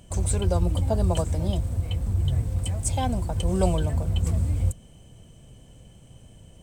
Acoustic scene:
car